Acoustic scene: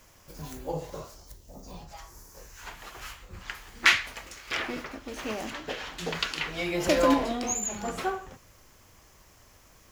crowded indoor